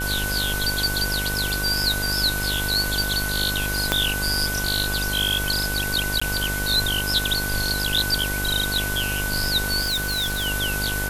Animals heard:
Eurasian Skylark